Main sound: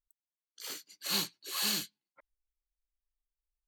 sniff